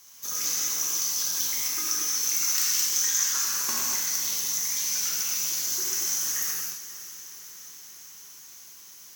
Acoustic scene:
restroom